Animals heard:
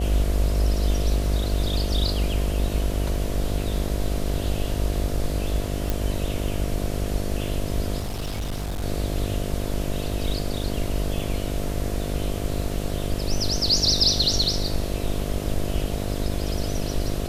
Chestnut-sided Warbler, Magnolia Warbler, Mourning Warbler, Red-eyed Vireo